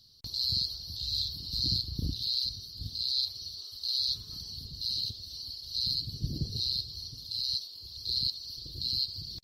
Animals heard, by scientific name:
Cyclochila australasiae